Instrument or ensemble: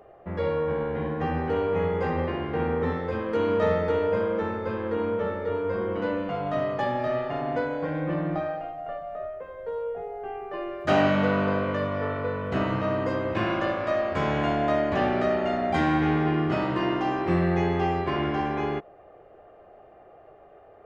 solo piano